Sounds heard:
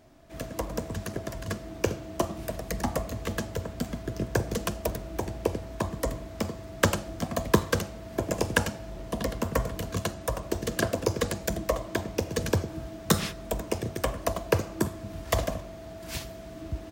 keyboard typing